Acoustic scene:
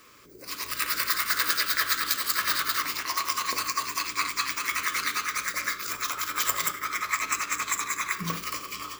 restroom